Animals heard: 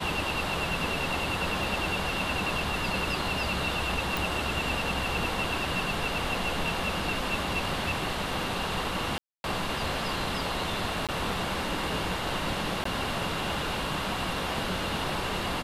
Cabanis's Ground-Sparrow